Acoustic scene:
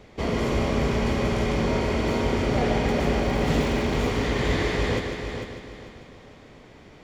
subway station